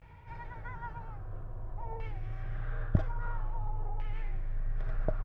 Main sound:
mosquito